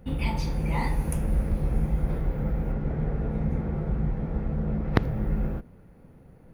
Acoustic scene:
elevator